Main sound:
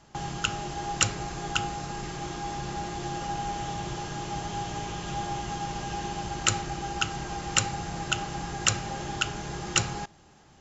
valve